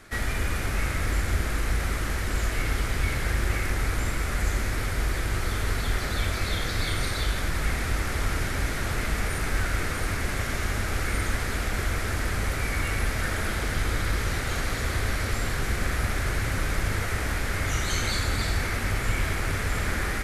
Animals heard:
American Robin, Ovenbird, Wood Thrush